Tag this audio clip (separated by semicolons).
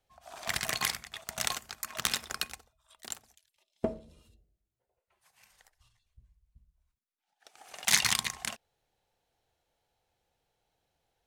onesoundperday2018; peanuts